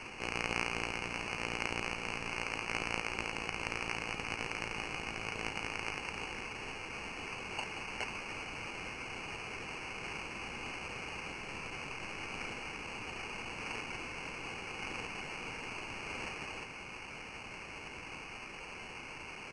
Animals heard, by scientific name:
Stenobothrus rubicundulus